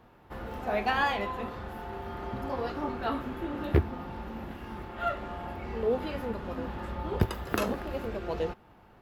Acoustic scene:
restaurant